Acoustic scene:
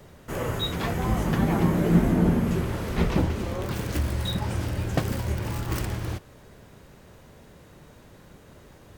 bus